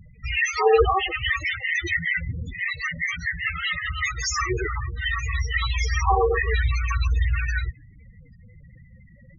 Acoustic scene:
kitchen